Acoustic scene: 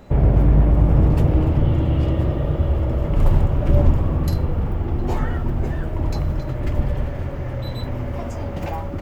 bus